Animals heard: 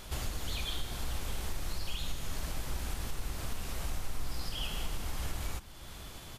Red-eyed Vireo